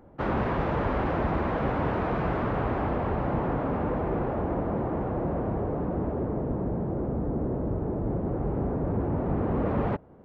Made with modular synth
analog, experimental, modular